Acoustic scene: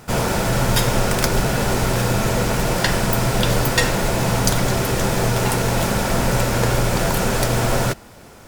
restaurant